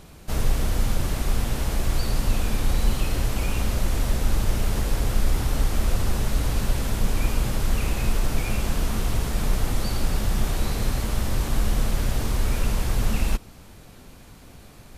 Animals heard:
American Robin, Eastern Wood pewee